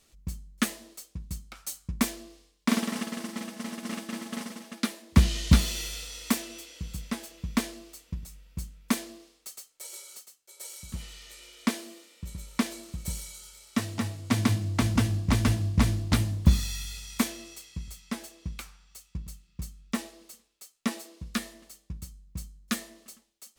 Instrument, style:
drum kit, rock